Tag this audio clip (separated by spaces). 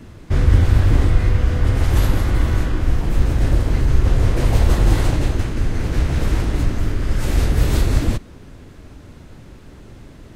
freight audio-technica locomotive airhorn railroad jecklin field-recording diesel helicopter train horn